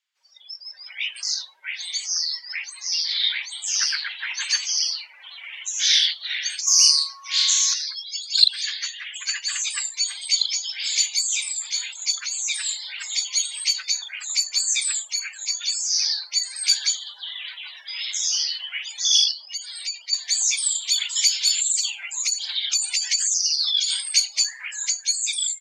Kottarainen, pesä, pönttö / Starling warning at the nesting box, birdhouse, wings, nails hitting the box, nestlings chirping faintly, other birds and distant traffic (Sturnus vulgaris)
Kottarainen ääntelee, varoittaa pesällä, siivet, pyrähdyksiä, kynnet osuvat pönttöön, poikasten ääniä. Lähiääni. Taustalla muita lintuja ja kaukaista liikennettä. (Sturnus vulgaris).
Paikka/Place: Suomi / Finland / Vihti
Aika/Date: 10.06.1968
Bird, Birdhouse, Birds, Feed, Field-Recording, Finland, Finnish-Broadcasting-Company, Kottarainen, Linnut, Lintu, Nest-box, Ruokinta, Ruokkia, Soundfx, Starling, Suomi, Tehosteet, Varoitus, Warn, Warning, Yle, Yleisradio